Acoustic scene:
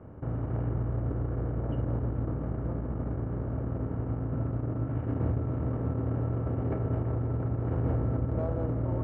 subway